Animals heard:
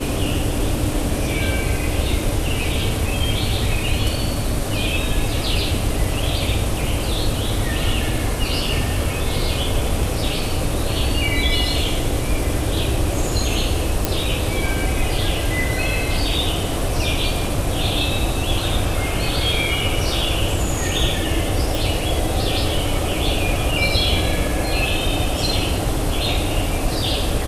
American Robin, Red-eyed Vireo, Wood Thrush